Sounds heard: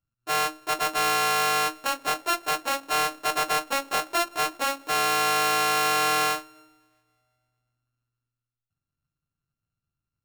brass instrument, musical instrument, music